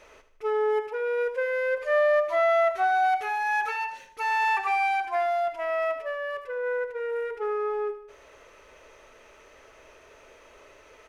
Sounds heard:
wind instrument and woodwind instrument, musical instrument, music